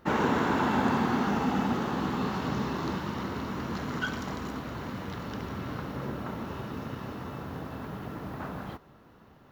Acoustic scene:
street